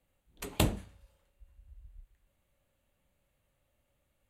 Door Shut
This sound was creating by shutting a door
closing, cupboard, design, domestic, door, effect, foley, handheld, lock, recorder, recording, shut, slam, sound, Zoom